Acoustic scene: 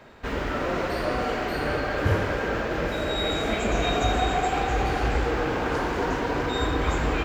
subway station